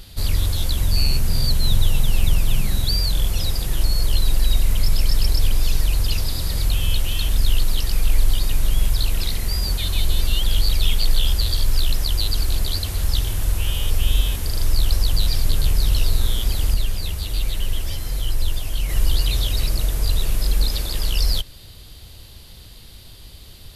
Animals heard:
Eurasian Skylark